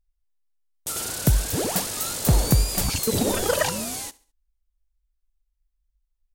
Rewindy with beat
bumper, imaging, radio, sting, wipe